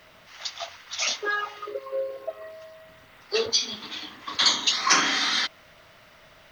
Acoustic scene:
elevator